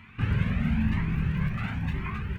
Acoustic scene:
bus